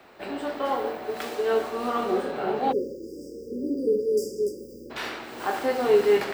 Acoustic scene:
cafe